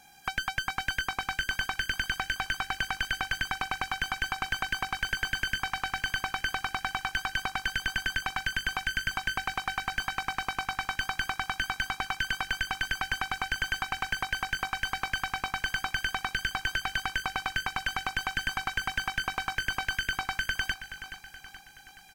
Acid NordLead 3
3, nordlead